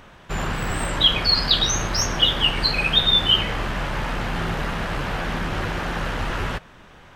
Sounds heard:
bird, wild animals, animal